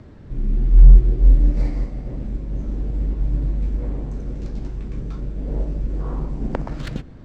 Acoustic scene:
elevator